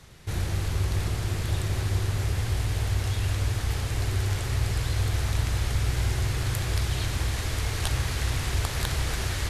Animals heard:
Red-eyed Vireo